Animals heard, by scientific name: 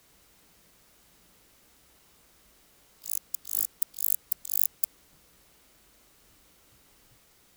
Barbitistes ocskayi